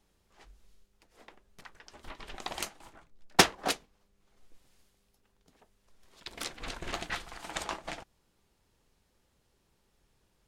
Paper thrown around in the air
This sound I recorded by physically throwing paper up in the air , but right in front of the microphone. I threw the paper seven or eight times. I added an EQ in order to create a sharper sound with paper being thrown. The sharp sound aids in the sound of the paper rubbing together as they fall down
sheets, paper-Throwing, Ruffling, paper-Paper